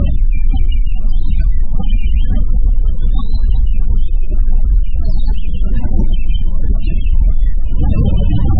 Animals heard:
Eastern Wood pewee, Red-eyed Vireo